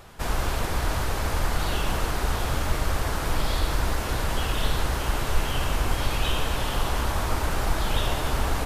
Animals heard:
Red-eyed Vireo, Scarlet Tanager